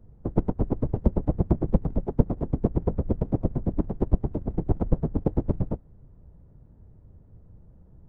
Helicopter Beat
This was originally a recording of a simple home clock, sped up, slowed down, edited and torn down, then exported as you hear it now.
Recorded on a Zoom H2.
beat, blades, chopper, clock, copter, engine, fast, field-recording, flight, flying, heli, rapid, rotor